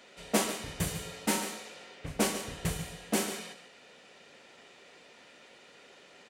Rock beat loop 17 - pop shuffle
A simple little popping beat. Ride.
Recorded using a SONY condenser mic and an iRiver H340.